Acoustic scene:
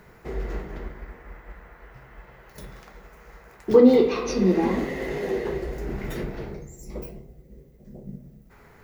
elevator